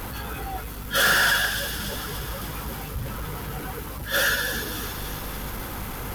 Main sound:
sigh